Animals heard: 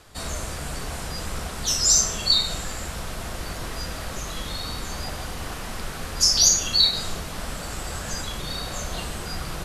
Orange-billed Nightingale-Thrush